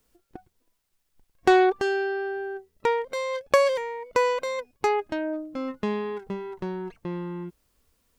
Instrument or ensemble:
acoustic guitar